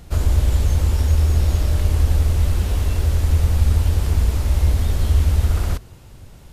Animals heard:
Black-and-white Warbler, Downy Woodpecker, Red-eyed Vireo